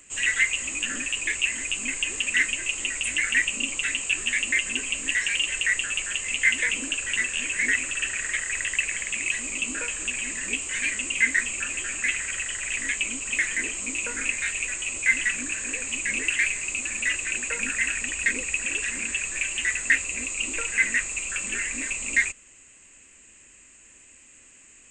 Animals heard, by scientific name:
Boana bischoffi, Boana faber, Leptodactylus latrans, Sphaenorhynchus surdus